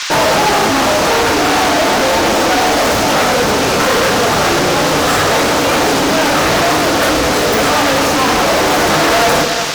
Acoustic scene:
subway station